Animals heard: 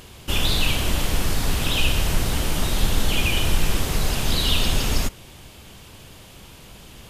Blackburnian Warbler, Red-eyed Vireo